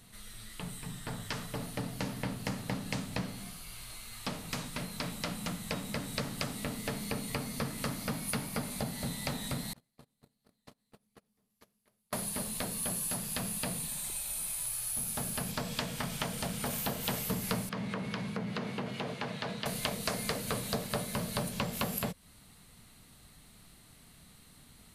Bootje bikken 1
Two friends are removing the rust from an iron boat with a hammer and a kind of sanding machine. I'm approaching them with my Edirol R-09 recording the noise they make.
nature, field-recording, noise, tools, machine, percussive, work